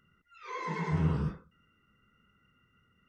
Horse Small Whinny
Field recording of a thoroughbred horse whinnying to respond to another horse, mic is in wood stall with metal roof.